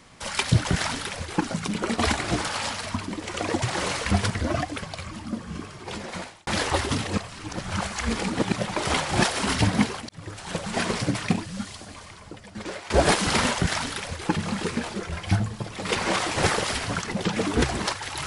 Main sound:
waves